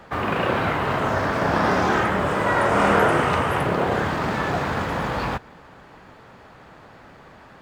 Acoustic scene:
residential area